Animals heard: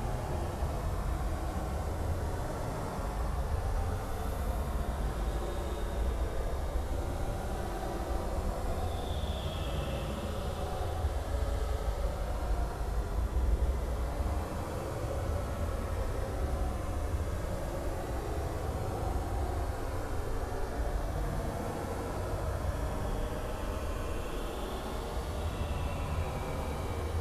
Red-eyed Vireo